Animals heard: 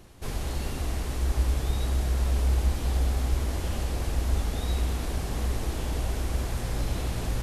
Eastern Wood-Pewee